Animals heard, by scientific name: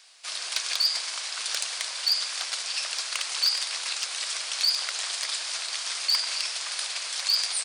Adenomera marmorata